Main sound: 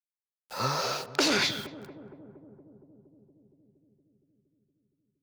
sneeze